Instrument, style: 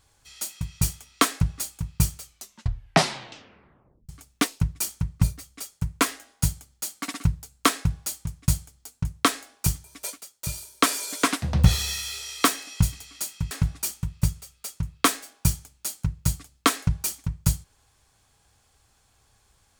drum kit, hiphop